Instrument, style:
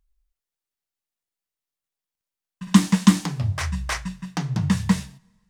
drum kit, neworleans